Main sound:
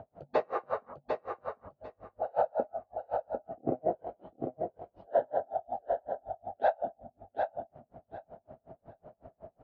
sigh